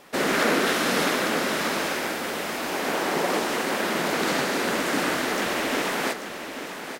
Waves at Shetland Islands 2
I was on the Shetlands Islands for a week. There I recorded the sound of waves in some beaches. Everything comes from the west side of Mainland. Here are a sandy beach.The sound of the waves is a litle louder and contaiens more sounds from the lower frequencies.Here I uses two widecaredioid micrphones and eleminaing the lowest frequenes by a equliser and the microphoneplacement is nearer the waves than a and b that givs a wider stereoimage.
Recorder F4 Zoom
Microphones 2 CM3 Line Audio
Rycote Stereo Baby Ball´s as windshield
Software Audacity Wavelab